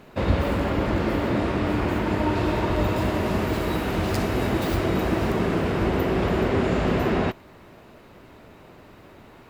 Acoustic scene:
subway station